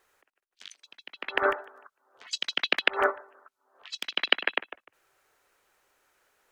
One in a series of somewhat similar sounds created by playing some sounds into a few strange delays and other devices.
ambient, delay, echo, filter, glitch, rhythmic, sound-design, synth